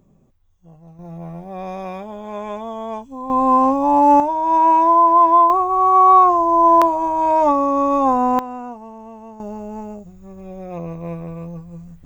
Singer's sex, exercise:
male, scales